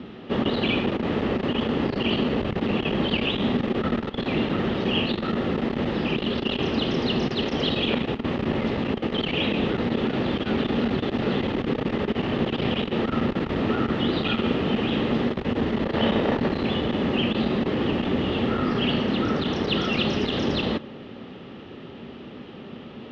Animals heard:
American Crow, Ovenbird, Red-eyed Vireo